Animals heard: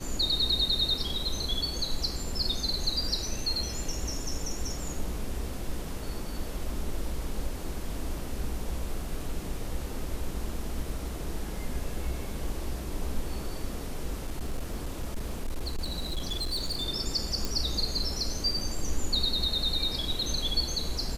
Black-throated Green Warbler, Hermit Thrush, Winter Wren